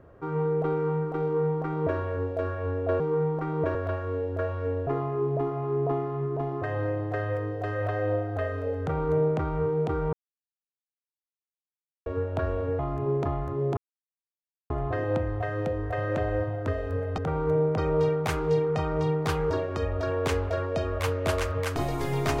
robot-dance
Spacey-sounding robot dance loop created in LMMS and processed with Audacity. Enjoy. Created April 4, 2020.